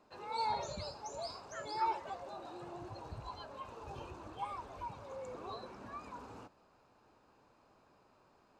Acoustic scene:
park